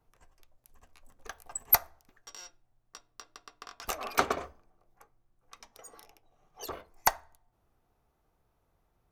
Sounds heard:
squeak